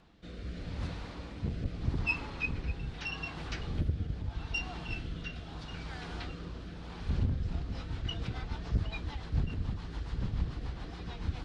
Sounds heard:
boat and water vehicle, vehicle